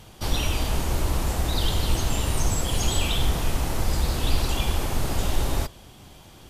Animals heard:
Blackburnian Warbler, Red-eyed Vireo